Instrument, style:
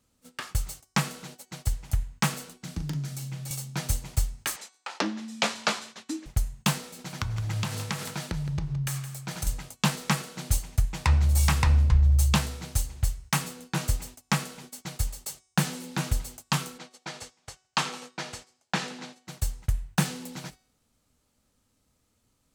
drum kit, latin